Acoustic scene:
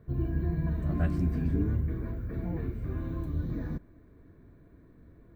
car